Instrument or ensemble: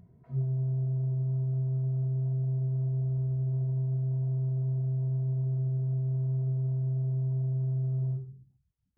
renaissance organ